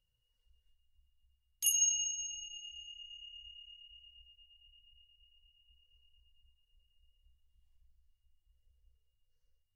2 specific ting sha's different pitches, mulitple sample takes,all